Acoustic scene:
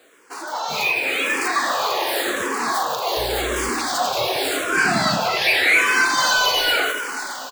residential area